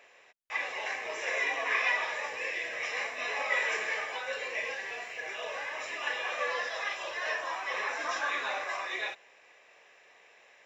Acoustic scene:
crowded indoor